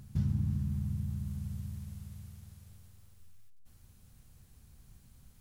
cSonor Kick1 R06
cSonor Kick
Head: 1
Mic: R
Pressure: 6 of 6
The Sonor Kick Set includes many acoustic field recording samples of a Sonor Kick drum. The recordings are separated by categories denoted by a number and letter according to drum head & microphone position, including different volumes/velocities. Here is a key to help you understand:
cSonor Kick[#] [Pan][Pressure]
[#]: Which drum head used.
[Pan]: Which side the microphone were partial to.
[Pressure]: The velocity/hardness the drum was hit at (ascending in intensity)
By providing the different heads, mic positions, and intensities, the Sonor Kick Set has everything you will ever need to get authentic kick drum samples. Enjoy!
01, 1, acoustic, bass, csonor, different, drum, drums, hardness, hit, kick, pressure, sonor, thud